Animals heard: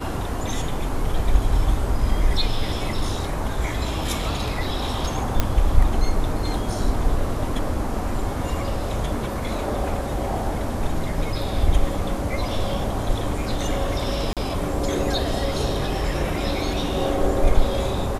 Common Grackle, Red-winged Blackbird